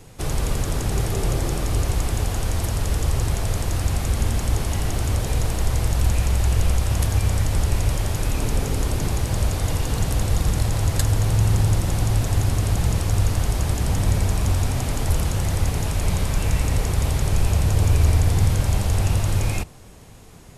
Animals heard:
Wood Thrush